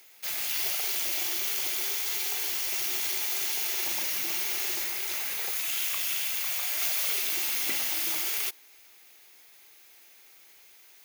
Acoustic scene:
restroom